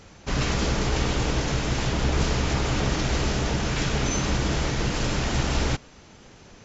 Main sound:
fan